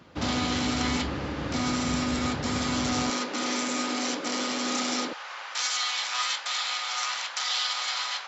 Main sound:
slide rail